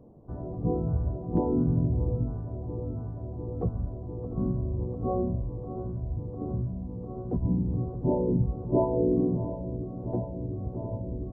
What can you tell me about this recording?
s lounge wah organ 1
A lot of trying to make some loungeish sounds on my Casio synth. Maybe some fragments of this thing will be useful for you?